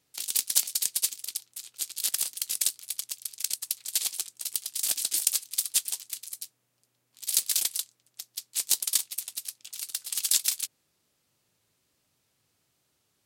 FX WOODEN SNAKE TOY SHAKING
Wooden snake toy, shaking it around, makes a rattling percussive effect. Recorded with a Tascam DR-40
shake, toy